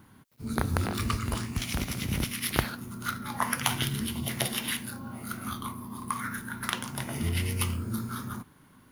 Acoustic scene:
restroom